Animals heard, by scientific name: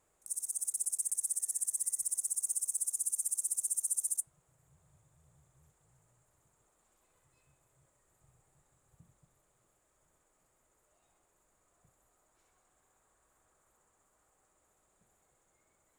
Tettigonia cantans